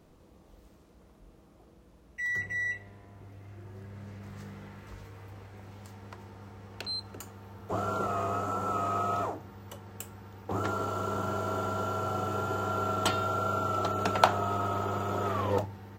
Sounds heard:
coffee machine, microwave